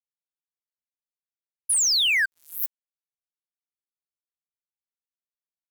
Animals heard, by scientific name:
Poecilimon hoelzeli